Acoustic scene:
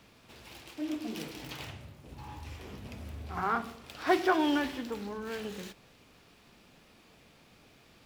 elevator